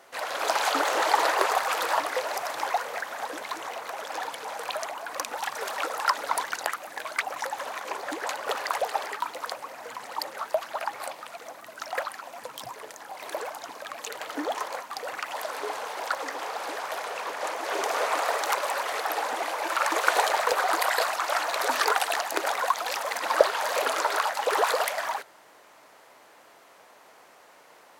A stereo field-recording of gently lapping waves on a mixed sand / stone seashore. Zoom H2 front on-board mics.